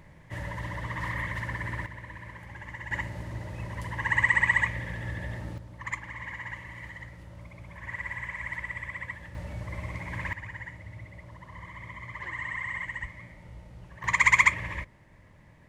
Sound of lake birds.